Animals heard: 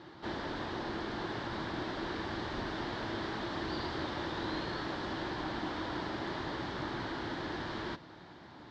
Eastern Wood pewee